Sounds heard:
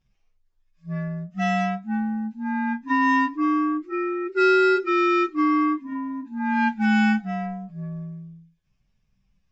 wind instrument and woodwind instrument, musical instrument, music